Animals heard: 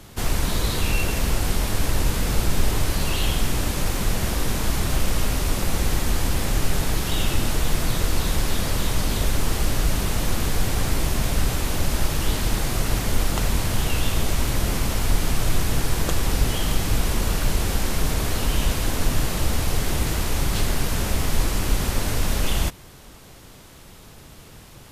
Ovenbird, Red-eyed Vireo